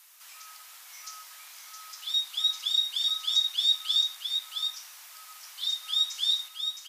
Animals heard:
Black-collared Apalis